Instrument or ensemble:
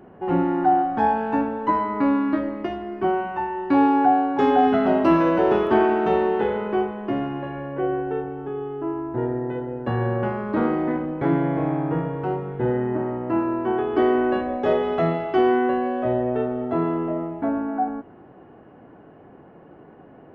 solo piano